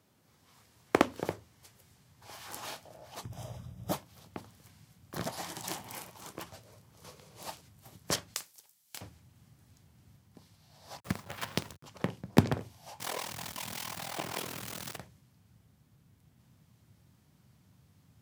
lino 09d highheels onoff
Putting high heels on/off on linoleum. Recorded with a ZOOM H2 in a basement of a house, normalized with Audacity.